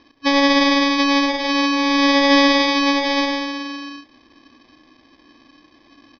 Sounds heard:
wind instrument and woodwind instrument, musical instrument, music